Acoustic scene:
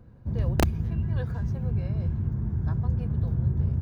car